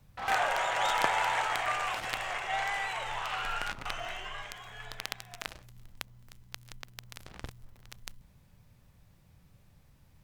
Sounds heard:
crackle